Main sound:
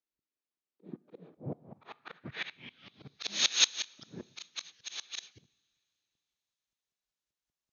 sniff